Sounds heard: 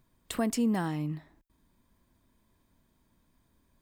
female speech and woman speaking, speech, human voice